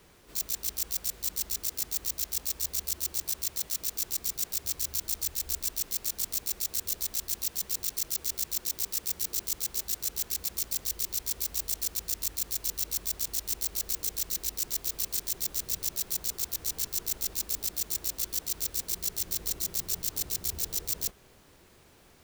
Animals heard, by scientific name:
Rhacocleis baccettii